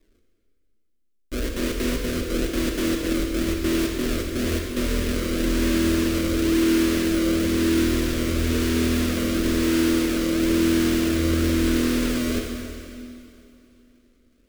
The sound of a live guitar, two pickups with one pickup turned off. Rapidly switching between the one that is off and the one that is on. You know you have heard this technique used before on all the 70's rock albums.